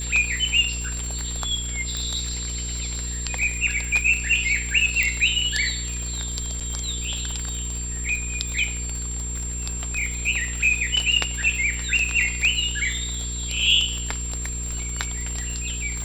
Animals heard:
Apapane, Iiwi, Omao, Red-billed Leiothrix